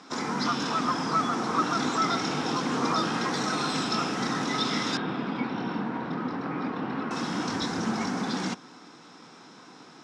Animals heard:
Canada Goose, Common Grackle, Red-winged Blackbird